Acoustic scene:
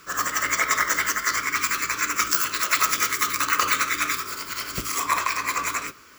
restroom